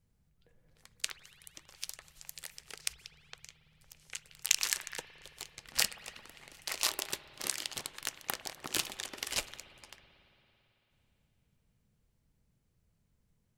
Candy Bar Plastic Wrapper
Unwrapping a plastic wrapper of candy bar. Crinkling the wrapper.
Sound, candy-bar, Free, wrap, plastic, wrapper